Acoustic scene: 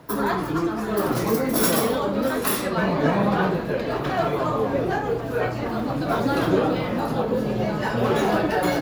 restaurant